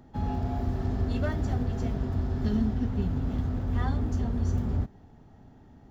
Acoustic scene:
bus